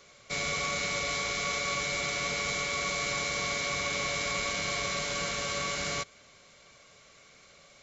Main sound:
pump